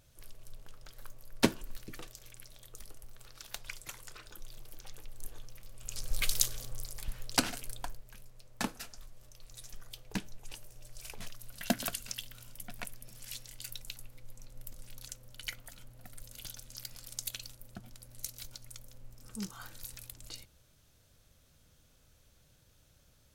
handling raw chicken1
Separating a whole chicken
chicken, juicy, meat, raw, sloshing, squishing